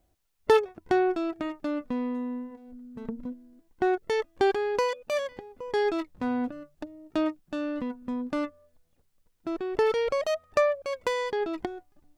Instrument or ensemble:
acoustic guitar